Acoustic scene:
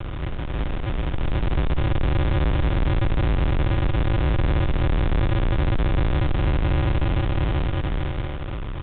crowded indoor